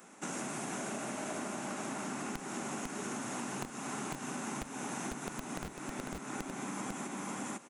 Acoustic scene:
street